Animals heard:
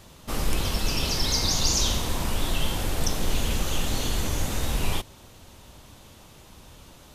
Black-and-white Warbler, Chestnut-sided Warbler, Red-eyed Vireo